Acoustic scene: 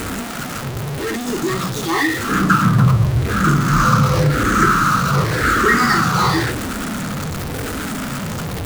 elevator